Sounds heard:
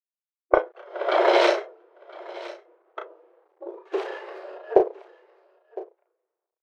drawer open or close, domestic sounds and home sounds